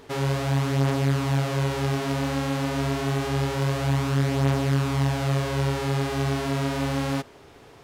Technosaurus layered saws
Loopable lead sound from my Technosaurus Microcon, obtained by multi tracking 3 slightly detuned and lightly off phase saw waves.
12 pole filter, fully opened, no resonance. Played in gate-trigger mode (no adsr whatsoever).
Recorded directly into Audacity through my Macbook internal soundcard.
technosaurus, microcon, sawtooth, layer, analog-synth, rhythm, multi-track, loop, lead